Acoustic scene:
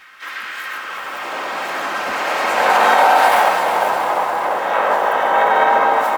residential area